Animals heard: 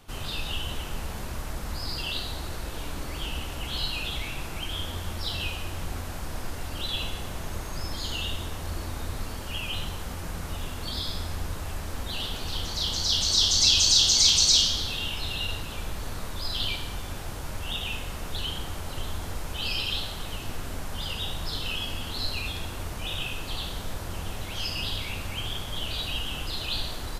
Black-throated Green Warbler, Eastern Wood pewee, Ovenbird, Red-eyed Vireo, Scarlet Tanager